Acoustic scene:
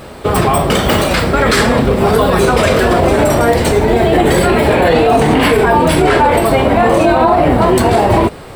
restaurant